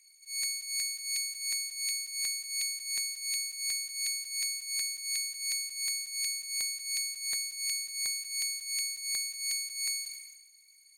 high piched alarm
Very annoying high pitched alarm.
This is a one of the results of my attempt to complete a school assignment.
We were supposed to create an alarm clock or a ring tone with AudioGen synthesizer.
I went with as much annoying sound as I managed to produce.
alarm, annoying, high-pitch, siren, synthesize